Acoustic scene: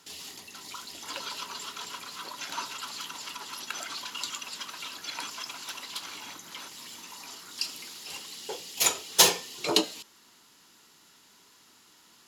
kitchen